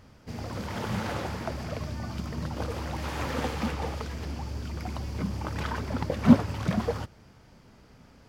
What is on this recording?
120801 Brela AT Promenade 1 F 4824
The seaside promenade in Brela, in the morning, the surf is lapping gently against the rocks, tourists walk by talking (mostly some slavic languages) A motorboat can be heard out on the sea.
These recordings were done during my recent vacation in Brela, Croatia, with a Zoom H2 set at 90° diffusion.
They are also available as surround recordings (4ch) with the rear channels set to 120° diffusion. Just send me a message if you want them, they're just as free as the stereo ones.
nature, sea, mediterranian, crickets, morning, Brela, field-recording, maritime, water, atmo, Hrvatska, Croatia